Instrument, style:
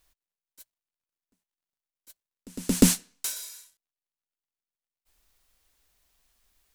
drum kit, country